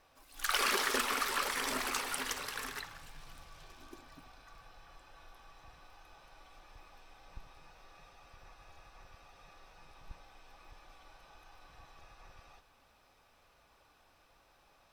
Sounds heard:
toilet flush, domestic sounds and home sounds